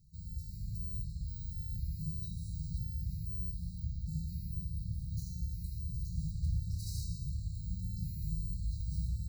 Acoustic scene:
cafe